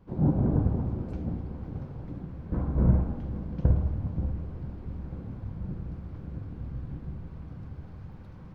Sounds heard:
thunder, thunderstorm